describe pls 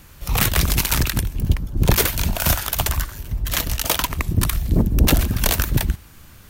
Walking on ice on Chicago sidewalk.